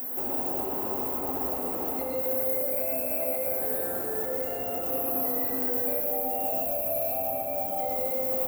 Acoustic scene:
subway station